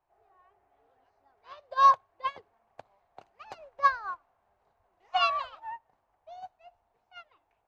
08092014 Torzym train sound
Fieldrecording made during field pilot reseach (Moving modernization
project conducted in the Department of Ethnology and Cultural
Anthropology at Adam Mickiewicz University in Poznan by Agata Stanisz
and Waldemar Kuligowski). Ambience of
the center of Torzym (Lubusz) near of the national road no. 92. In the background the sound of passing by train.
Recordist: Robert Rydzewski. Editor: Agata Stanisz. Recorder:
Zoom h4n with shotgun.
train, lubusz, traffic, fieldrecording